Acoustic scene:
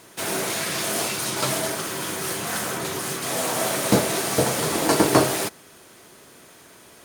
kitchen